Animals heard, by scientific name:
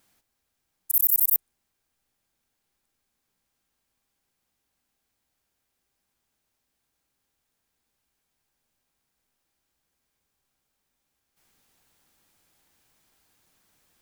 Ephippiger diurnus